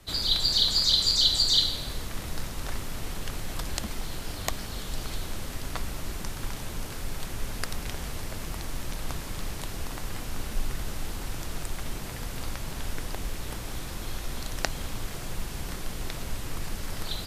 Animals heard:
Ovenbird